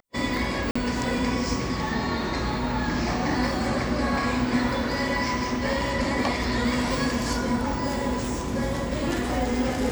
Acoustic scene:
cafe